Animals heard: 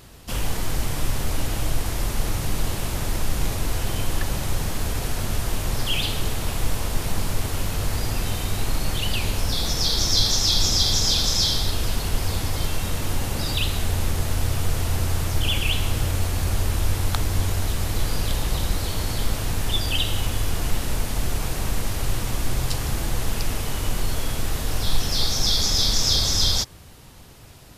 Eastern Wood pewee, Hermit Thrush, Ovenbird, Red-eyed Vireo